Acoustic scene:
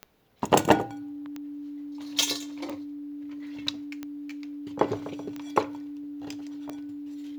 kitchen